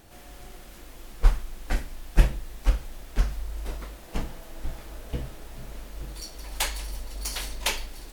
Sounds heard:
bell ringing, footsteps, keychain